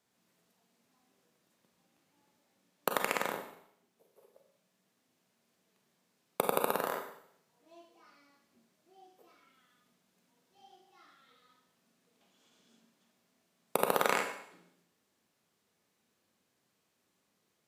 Ping Pong Ball Drop
Plastic ping-pong ball being dropped approx. one inch onto wooden table, recorded with internal mic of iPhone 4S (sorry to all audio pros 😢). Poor man's imitation of unknown hammer sound in grandfather clock chiming mechanism.
ball, bounce, drop, patter, ping-pong, ping-pong-ball, plastic